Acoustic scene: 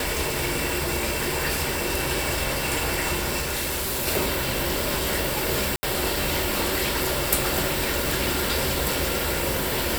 restroom